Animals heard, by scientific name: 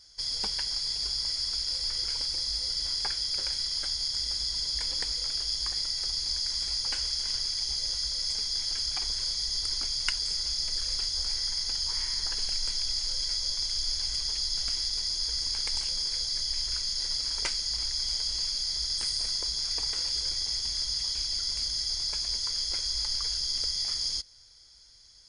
Boana albopunctata